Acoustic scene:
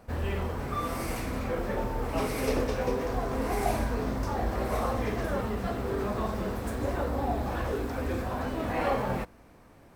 cafe